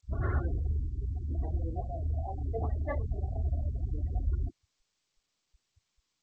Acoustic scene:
bus